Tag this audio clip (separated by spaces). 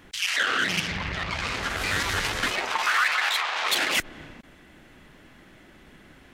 ambient glitch sound-design